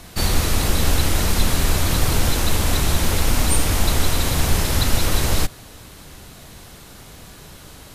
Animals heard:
Black-throated Green Warbler, Red Crossbill